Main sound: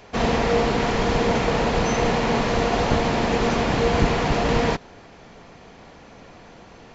fan